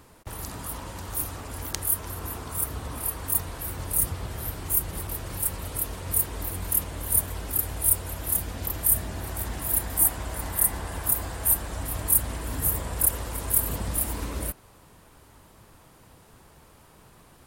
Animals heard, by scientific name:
Pholidoptera griseoaptera